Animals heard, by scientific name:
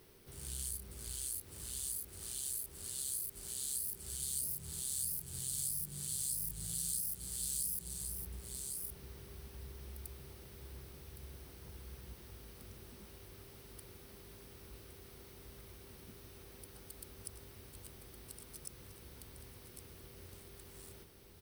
Myrmeleotettix maculatus